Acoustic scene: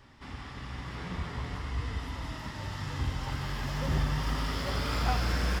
residential area